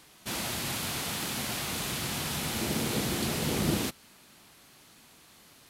Heavy Rain and Thunder 1
Recorded during a heavy thunderstorm close to Hamburg/Germany.
atmosphere, lightning, rain, rainfall, thunder, wood